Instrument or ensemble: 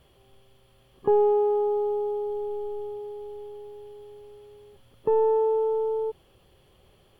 electric guitar